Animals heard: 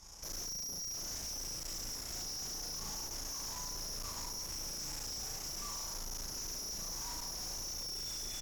Amazonian Grosbeak, Purple-throated Fruitcrow, Ruddy Pigeon